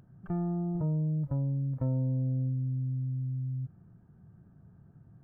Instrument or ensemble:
electric guitar